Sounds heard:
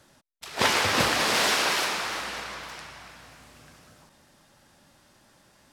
water